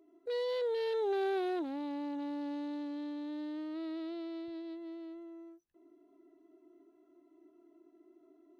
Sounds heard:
singing, human voice